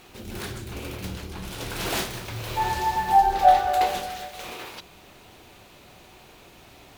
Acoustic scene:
elevator